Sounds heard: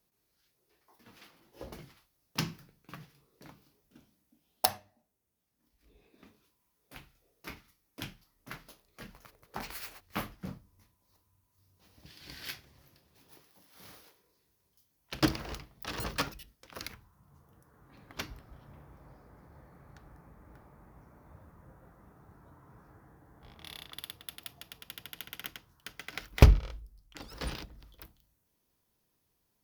footsteps, light switch, window open close